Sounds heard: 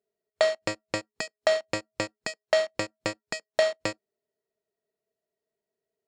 keyboard (musical), musical instrument, music